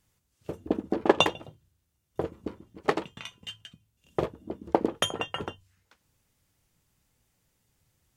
glass bottle rolling on wooden floor
rolling, bottle, glass, floor, wooden